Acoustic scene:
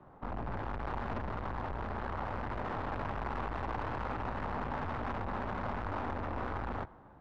street